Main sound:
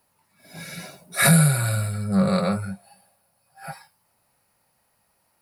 sigh